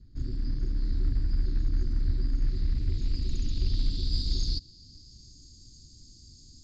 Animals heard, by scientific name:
Boana faber, Leptodactylus notoaktites